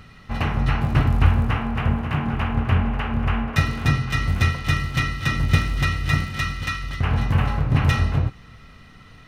This was originally composed at the keyboard as an improv on multiple tracks. I sped it up to 210 bpm and ran it through the Vita virtual synthesizer as "Soundtrack Percussion", amps off, S and R filters on and lots of delay. A virtual drum loop with a human touch. Heavy beat. War Drums 3 is a faster version of this.